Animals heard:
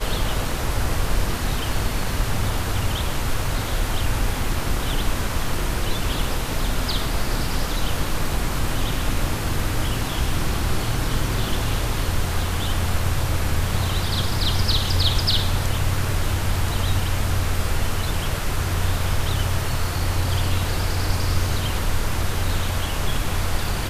Black-throated Blue Warbler, Dark-eyed Junco, Ovenbird, Red-eyed Vireo